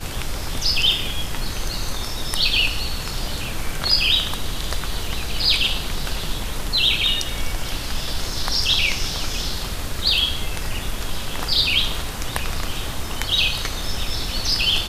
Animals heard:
Indigo Bunting, Ovenbird, Red-eyed Vireo, Wood Thrush